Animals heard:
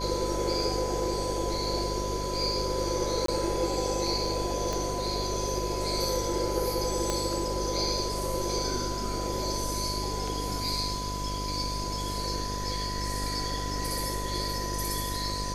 unidentified bird